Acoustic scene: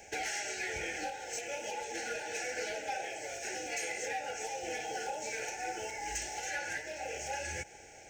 crowded indoor